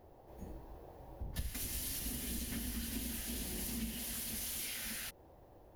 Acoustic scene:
kitchen